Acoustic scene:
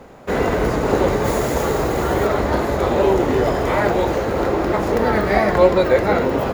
crowded indoor